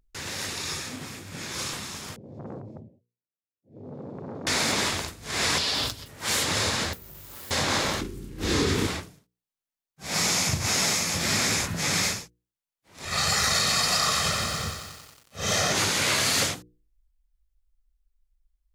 Dragging an object in carpet. Location recording of a dummy being dragged around a flat. Close range recording, stuck a radio mic on it. Mic: Sanken cos11 omnidirectional, Zoom F8 recorder.